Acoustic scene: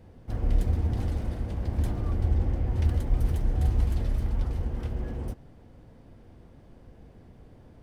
bus